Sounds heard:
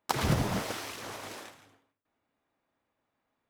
splash and splatter, liquid